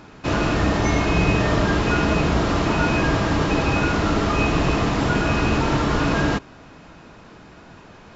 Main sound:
fan